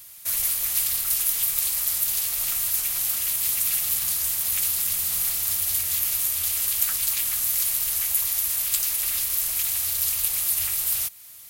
Rainy Day with Various Birds
Here is a rainy day version with what sounds like blue jays and other birds including crows in the background. Recorded on the back porch with rain falling off eaves in a spectacular sound clip via a Tascam DR-05.
blue, crows, day, eaves, jays, porch, rainy